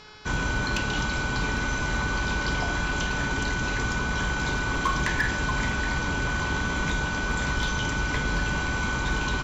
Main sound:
pump